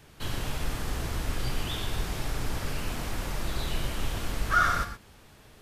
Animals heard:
American Crow, Red-eyed Vireo